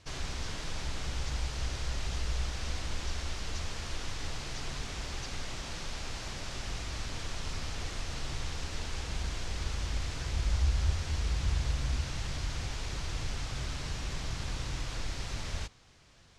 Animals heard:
House Finch